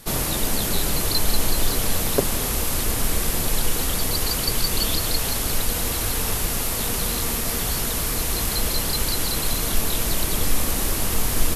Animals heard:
Eurasian Skylark, Hawaii Amakihi